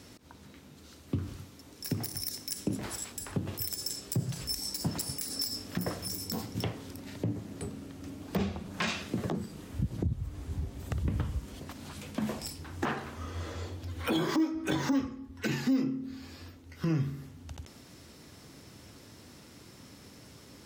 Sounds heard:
door open close, footsteps, keychain